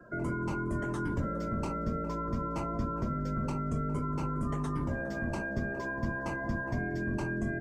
15JUN2020 ModBox Sample Recording
This recording is an organization of various loops created using ModBox.
The original ModBox project can be accessed and freely edited here:
(visible link has been shortened for ease of use, click the link to access the project)
sample, music, electronic, loop, chiptune, melody, beatbox, modbox, retro, 8bit, 8-bit